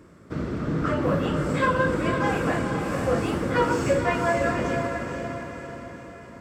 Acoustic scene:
subway